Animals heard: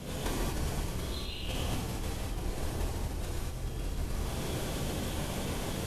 Yellow-throated Vireo